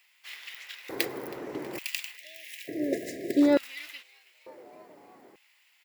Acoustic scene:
residential area